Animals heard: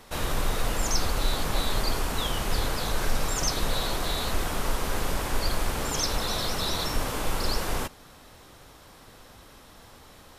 Dusky Flycatcher, Mountain Chickadee, Mountain Quail